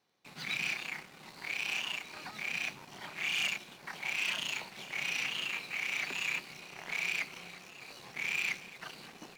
20060426.lobo.dusk.frogs
frogs croaking in the marshes, at dusk. Sennheiser ME62 into iRiver H120 / ranas croando en las marismas, al anochecer
birds, field-recording, frogs, insects, marshes, nature, pond, spring